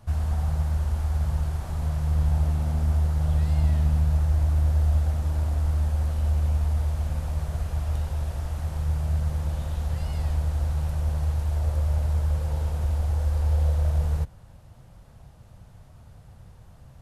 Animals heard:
Gray Catbird